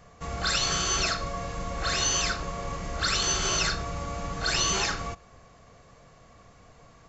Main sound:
slide rail